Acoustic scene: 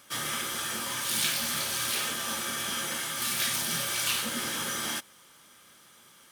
restroom